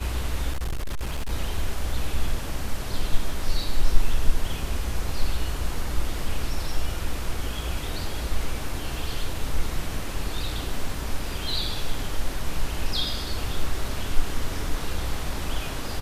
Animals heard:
Blue-headed Vireo, Red-eyed Vireo